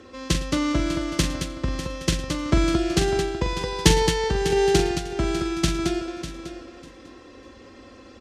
EDM Dance
I made using Synth Chords with Electronic Beats and 135 BPM. I run through Chrome Music Lab in Song Maker